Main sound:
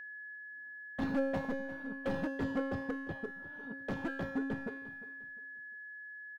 cough